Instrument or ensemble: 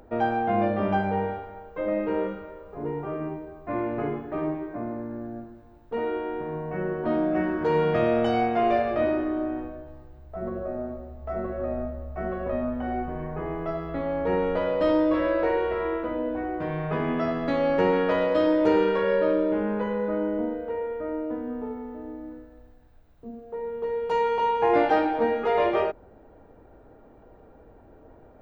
solo piano